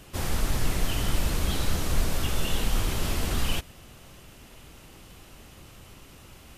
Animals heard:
Red-eyed Vireo